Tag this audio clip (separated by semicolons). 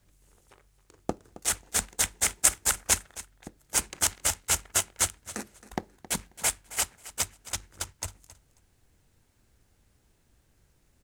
chef; EM172; LM49990; Primo; vegetables